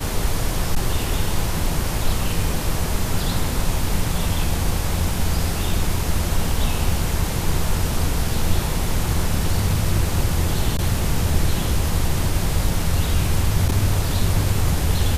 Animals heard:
Red-eyed Vireo